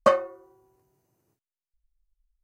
Metal Timbale right open 014
god, conga, real, open, trash, home, record